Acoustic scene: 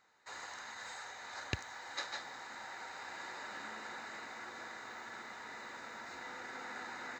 bus